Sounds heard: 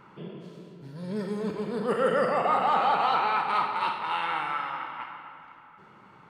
laughter, human voice